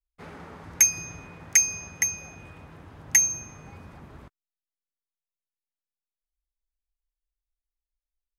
bike bell on the street